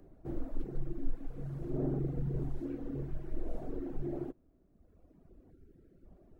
AIR Lancaster By1
Clean Fly-by of the last working WWll Lancaster Bomber four engine propeller airplane
recorded over Toronto with Tascam DR100, Neuman KM150 stereo pair.
airplane, Bomber, Fly-by, four-engine, Lancaster, propeller, WWII